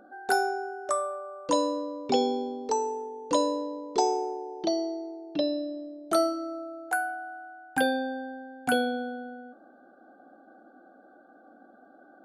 musicbox clocri 080320
Musicbox sound sample.Based melody is composed by my band and it's original.The latter part will slow down and stop at halfway of tune.
slowdown, musicbox